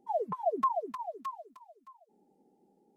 strange beam
animation, beam, cartoon, film, funny, game, laser, movie, video, wave